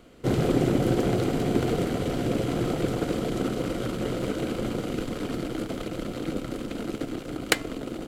Electric Kettle
This is a recording of my kettle as It Boils water. The sounds included are the clicks of the kettle as I turn it on and it turns off as the water is boiled. Initially during the boil mainly the kettle can be heard, as the boil progresses the water boiling becomes audible.
Recorded using the XYH-6 Microphone on my ZOOM H6 aimed at the base of my kettle.
Clip Gain was used during post.